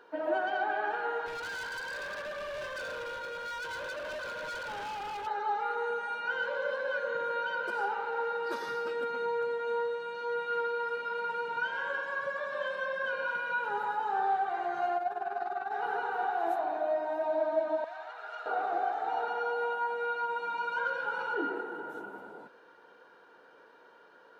field-recording at Blue Mosque in Istanbul, Turkey